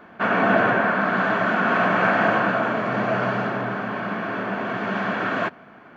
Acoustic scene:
street